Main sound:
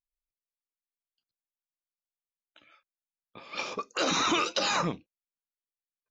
cough